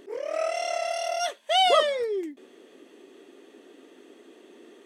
BRRRRR-HEY 01
This sample pack contains people making jolly noises for a "party track" which was part of a cheerful, upbeat record. Original tempo was 129BPM. This sample is the artist making a vocal modulation up to the phrase "Hey!"
vocals, vocal